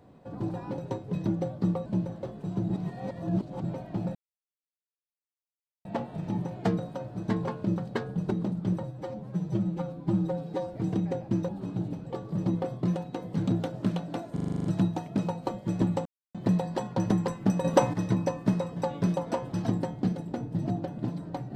jamaa el fna 2015
This recording is the music performed by street musicians on the Jamaa el Fna square in Marrakesh, 2015
people, H2, field-recording, Zoom, street-musicians, Marrakesh